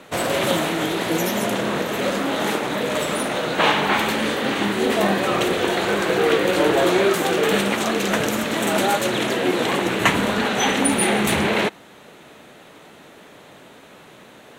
soeks medina marrakesh
This recording was made in Medina, Marrakesh in February 2014.
Binaural Microphone recording.
Soeks, motorcycle, people, traffic, Marrakesh, Medina, market